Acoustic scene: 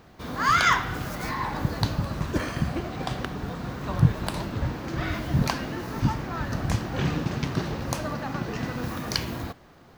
residential area